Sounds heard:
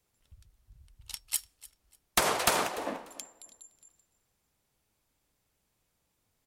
gunshot and gunfire, explosion